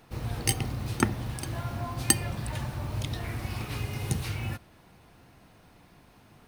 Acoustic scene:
restaurant